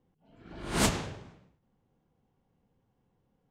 simple whoosh 001
Simple designed whoosh
Sweep, transition, Whoosh